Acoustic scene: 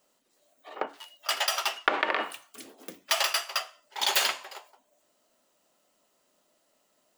kitchen